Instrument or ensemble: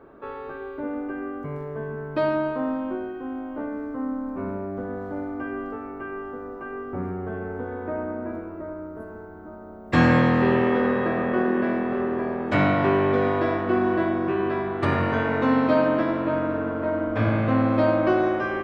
solo piano